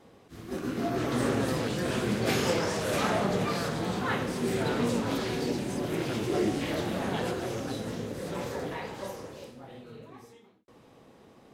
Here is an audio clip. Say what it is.
These are canned crowd sounds, recorded for a theatrical production. These were recorded in quad, with the design to be played out of four speakers, one near each corner of the room. We made them with a small group of people, and recorded 20 layers or so of each reaction, moving the group around the room. There are some alternative arrangements of the layers, scooted around in time, to make some variation, which would help realism, if the sounds needed to be played back to back, like 3 rounds of applause in a row. These are the “staggered” files.
These were recorded in a medium size hall, with AKG C414’s for the front left and right channels, and Neumann KM184’s for the rear left and right channels.